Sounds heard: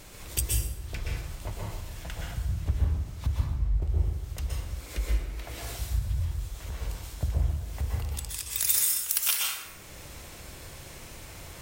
footsteps, keychain